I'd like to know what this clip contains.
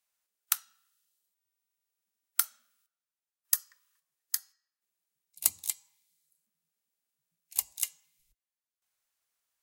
Recording of three different lamps turning on and off.